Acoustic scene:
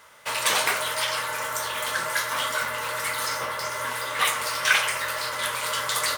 restroom